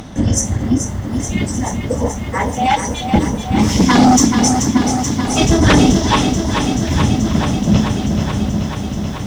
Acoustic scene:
bus